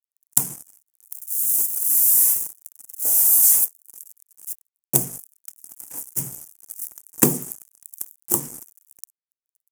Poner manos en mesa de madera
Table, Wood, Hands